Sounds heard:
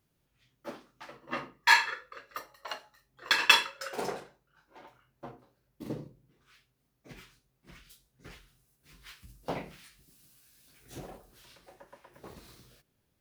cutlery dishes, footsteps